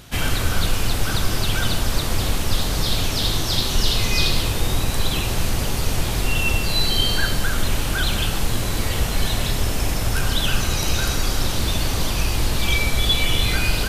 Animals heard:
American Crow, Eastern Wood pewee, Hermit Thrush, Ovenbird, Red-eyed Vireo, Winter Wren